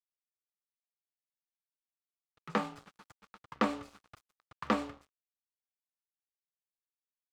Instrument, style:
drum kit, neworleans